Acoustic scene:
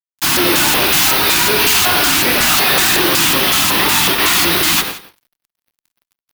crowded indoor